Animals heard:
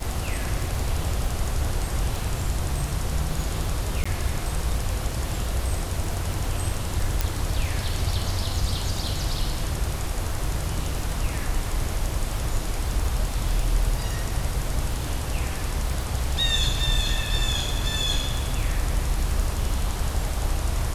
Blue Jay, Ovenbird, unidentified bird